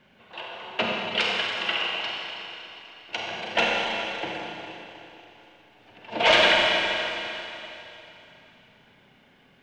VHS eject
Sound of a VHS tape being ejected.
Eject, Videotape, VHS